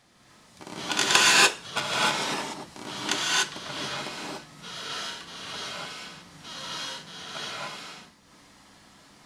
An old rocking chair in movement on the wooden floor of an apartment in Montreal.
chair, crack, squeek